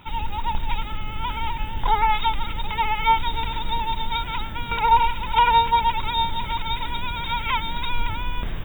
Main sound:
mosquito